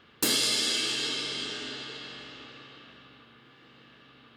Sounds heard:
crash cymbal, cymbal, percussion, musical instrument, music